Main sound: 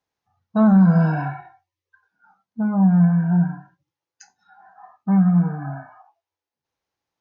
sigh